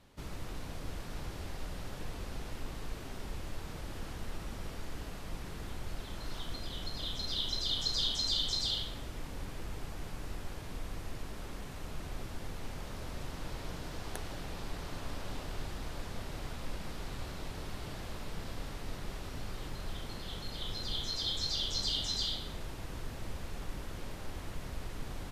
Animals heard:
Ovenbird